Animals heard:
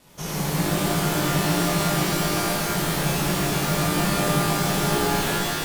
Ovenbird